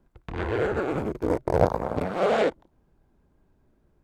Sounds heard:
zipper (clothing), domestic sounds and home sounds